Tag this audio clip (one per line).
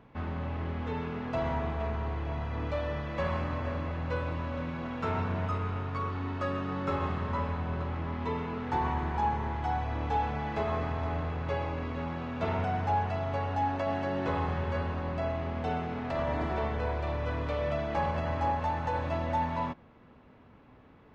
remix
sad